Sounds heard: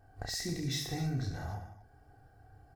male speech and man speaking, speech, human voice